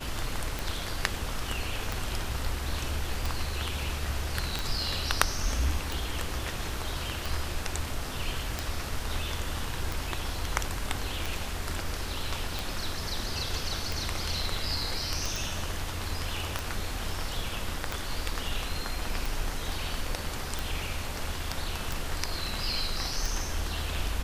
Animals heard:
Black-throated Blue Warbler, Eastern Wood pewee, Ovenbird, Red-eyed Vireo